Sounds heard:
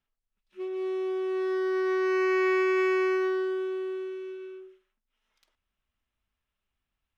wind instrument and woodwind instrument, musical instrument, music